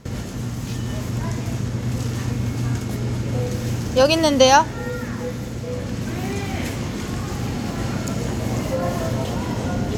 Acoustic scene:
crowded indoor